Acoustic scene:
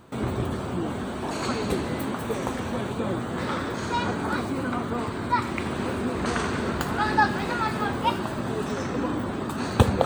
park